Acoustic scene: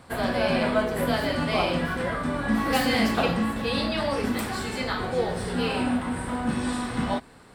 cafe